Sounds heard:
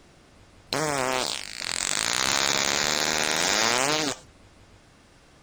fart